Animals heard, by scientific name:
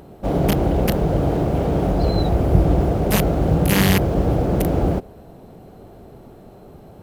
Kikihia muta